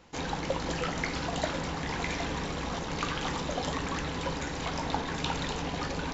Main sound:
pump